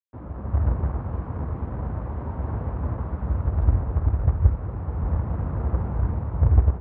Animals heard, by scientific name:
Euchorthippus declivus